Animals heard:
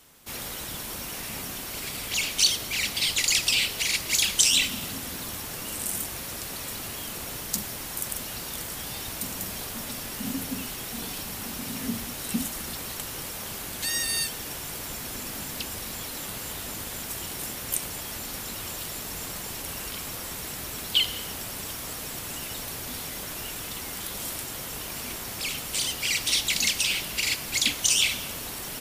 Fork-tailed Drongo, Gray-backed Camaroptera, White-browed Sparrow-Weaver